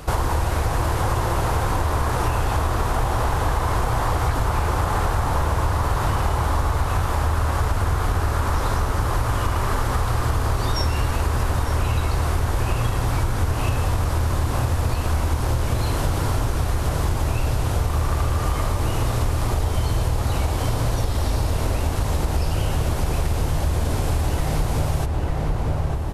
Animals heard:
Great Crested Flycatcher, unidentified bird